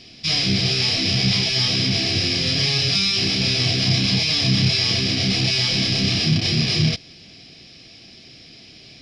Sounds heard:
guitar, plucked string instrument, musical instrument, music